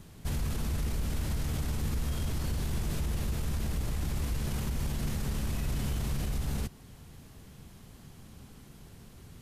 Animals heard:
Hermit Thrush